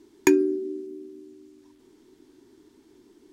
first ping of steel pingers on coconut piano from horniman museum
dare, blue, right, baby, move, ping, bailey, now